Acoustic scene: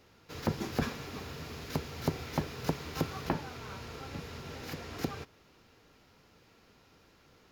kitchen